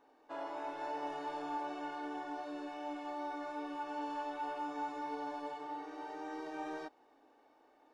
Era of Space
A Main Menu theme I created for my Space Game. It alternates between quiet strings and loud ones and adds some choirs here and there. Hope you enjoy!